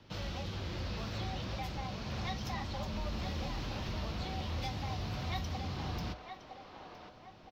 "シャッター昇降中です ご注意ください"
"Please note that the shutter is moving up and down."
A building in Japan closes its shutters, and a pre-recorded female voice alerts anyone nearby to take notice.